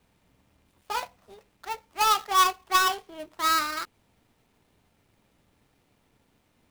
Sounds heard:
speech, human voice